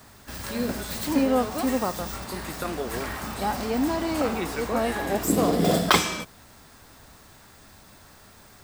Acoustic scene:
restaurant